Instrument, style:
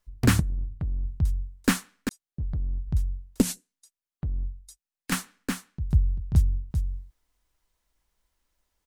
drum kit, hiphop